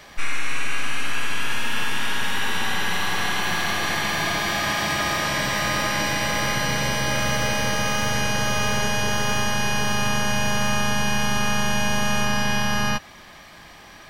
The 100% genuine and original HTX sound in stereo :P
3 merged samples featuring 21 group-panned notes with portamento and plenty dialed up effects like chorus, delay and reverb, everything except external panning and volume-ramps are coming straight out of the X-station.
Rumor has it that the core of the original THX-sound actually was programmed in Csound in case you want to recreate the original. A google search will give you the right pointer.
movie, cinematic, film